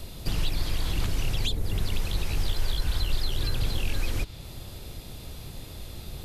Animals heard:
Erckel's Francolin, Eurasian Skylark, Hawaii Amakihi